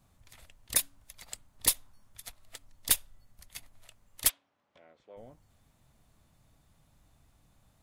nailgun firing without nails.